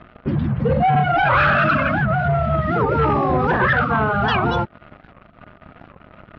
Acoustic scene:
residential area